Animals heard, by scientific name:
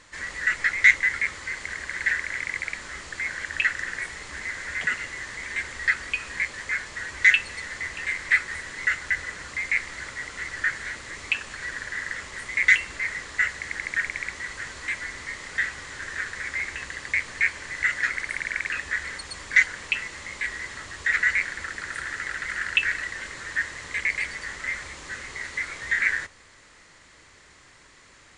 Boana bischoffi, Sphaenorhynchus surdus